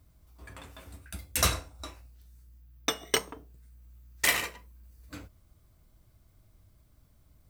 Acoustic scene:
kitchen